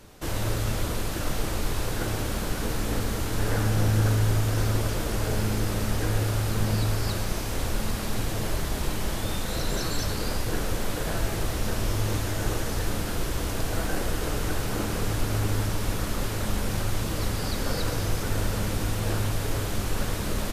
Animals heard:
Black-throated Blue Warbler, Blackburnian Warbler